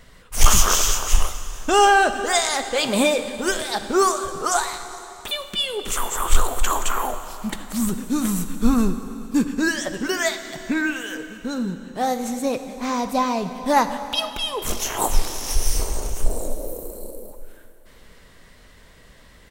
100% REAL war sounds, recorded on field !!!
Recorded on the field of war, truly harrowing. listener's discretion is advised.
battlefield, bleeding, blood, bullets, crying, death, dying, horror, monster, real, scary, scream, screaming, war